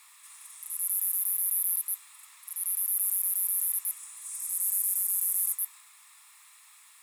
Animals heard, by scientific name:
Myopsalta mackinlayi